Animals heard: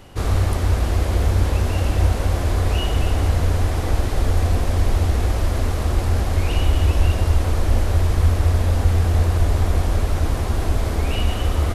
Great Crested Flycatcher